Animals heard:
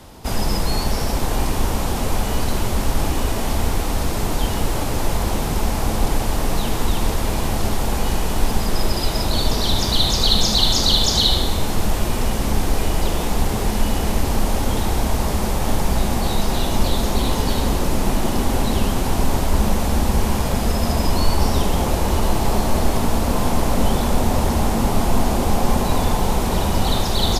Black-throated Green Warbler, Blue-headed Vireo, Ovenbird, Red-breasted Nuthatch